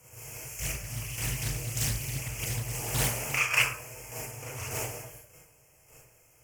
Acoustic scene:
kitchen